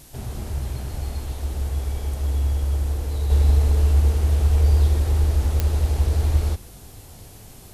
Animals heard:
Song Sparrow